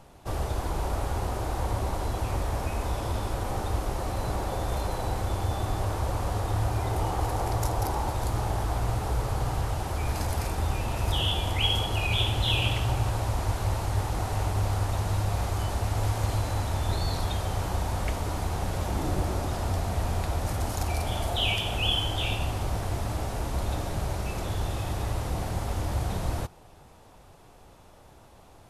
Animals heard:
Eastern Wood-Pewee, Scarlet Tanager